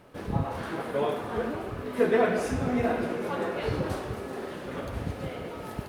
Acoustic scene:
subway station